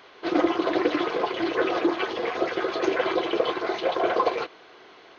man urinating 2
man urinating in toilet. recorded with low-fi digital voice recorder
bathroom, urinating